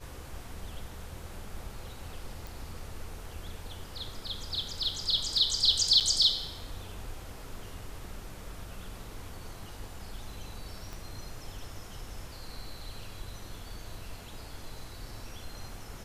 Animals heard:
Ovenbird, Red-eyed Vireo, Winter Wren